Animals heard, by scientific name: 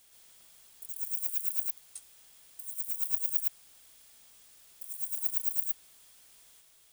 Parnassiana chelmos